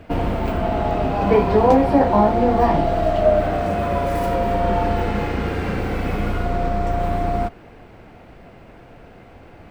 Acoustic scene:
subway